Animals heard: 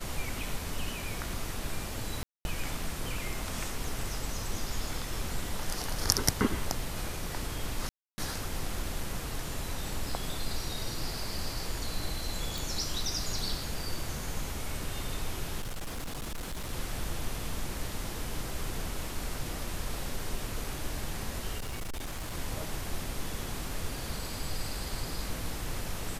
American Robin, Common Yellowthroat, Golden-crowned Kinglet, Hermit Thrush, Pine Warbler, Winter Wren, Yellow-rumped Warbler